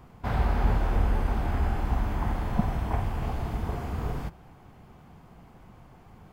Night sounds recorded in the countryside near Moscow. Dog barking, human voices, a bit of drunk laugh and scream. a car passes nearby and train at the background. complete with the sounds of a plane flying in the sky and the night activity of insects. 18th august 2013, 23:00 pm
recorded with Tascam dr-40 (built-in mics).